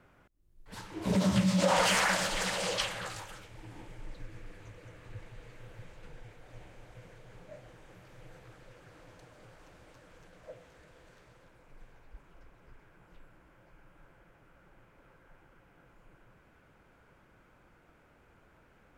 Old Toilet Flush
old, toilet, flush